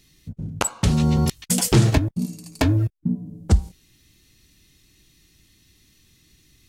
Dub (138 BPM-FIVE23 80171)
broken-step, glitch, table-effects, dub, fill